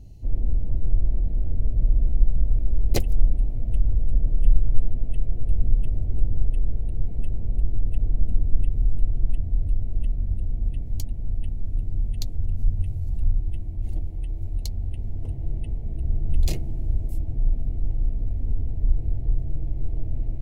There are 2 recordings of signaling and U-Turn, trying to maintain consistent engine sound. Each set has several seconds of engine noise, followed by an aggressive turn signal, and then some wheel turn action.